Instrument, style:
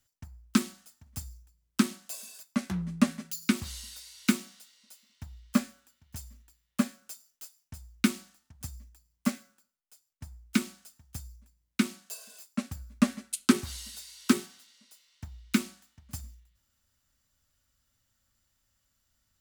drum kit, soul